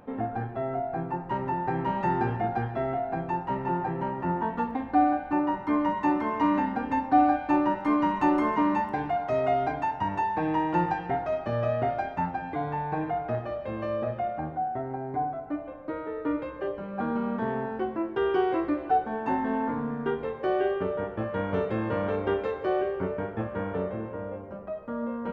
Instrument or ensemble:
solo piano